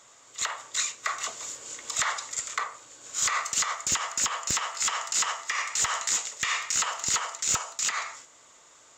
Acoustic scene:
kitchen